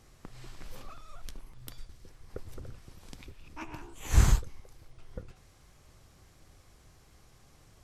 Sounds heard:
hiss